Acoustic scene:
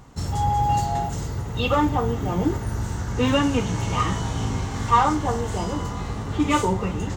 bus